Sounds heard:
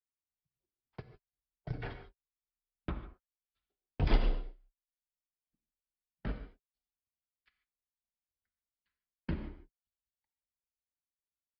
door open close, footsteps